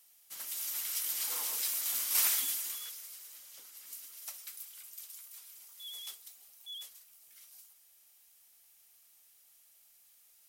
Recorded with an old (mini) NAGRA 1,600 meters underground. This is the sound of "Roof Support" moving, cracking coal,hissing Ventilation, water dripping - and some miners taking in the Background.
Technology, Underground